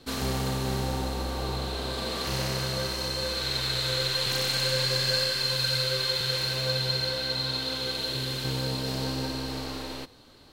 8 ca pads
suspense intense drama
atmo, horror, soundscape, white-noise, general-noise, ambiance, fi, sci-fi, atmospheric, sci, city, score, background-sound, atmos, ambient, music, ambience, atmosphere, amb